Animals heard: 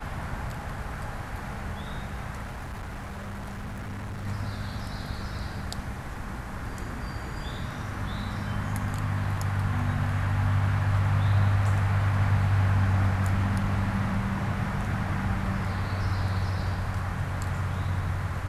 Common Yellowthroat, Eastern Towhee, Song Sparrow